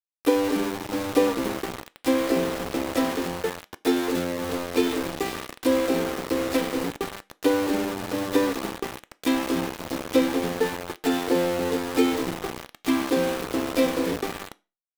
Chords: c, f, c, g
Calypso, chords, Strum, Ukulele